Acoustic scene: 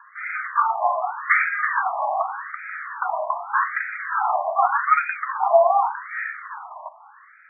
restaurant